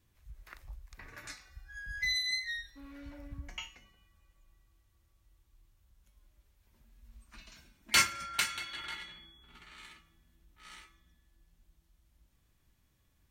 Opening-and-closing-wildlife-fence-Texel
Recording I made on the island Texel, Netherlands, of opening and closing of a metal wildlife fence.
metal, field-recording, animal-fence, fence